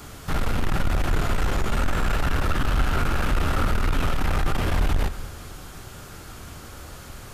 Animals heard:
American Crow, Blackburnian Warbler